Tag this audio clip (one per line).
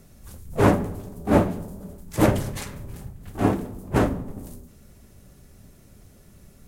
can
fast
fire
flame
movement
rapid
reverb
spray